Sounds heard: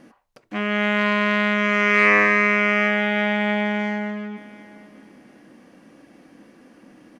wind instrument and woodwind instrument, musical instrument, music